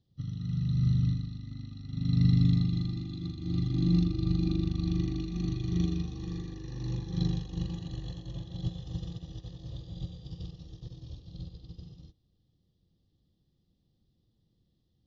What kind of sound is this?
Tibetan Chant stretched
Tibetan chant played at half speed. This creates a very low pitched grating sound that can't be heard at normal speed. This is most likely a result of the phenomenon of throat singing which involves sustaining multiple pitches at once.